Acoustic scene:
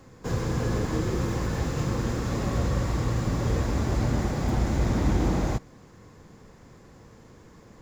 subway